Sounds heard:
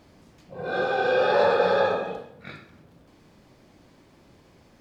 livestock and farm animals and working animals, animal